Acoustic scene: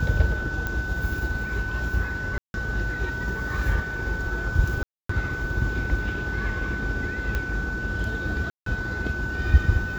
residential area